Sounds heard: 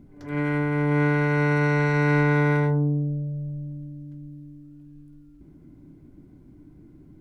bowed string instrument, musical instrument, music